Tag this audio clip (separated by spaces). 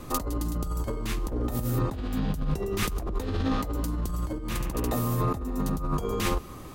electro electronic loop music synth